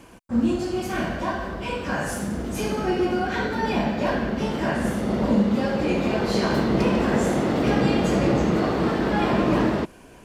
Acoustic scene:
subway station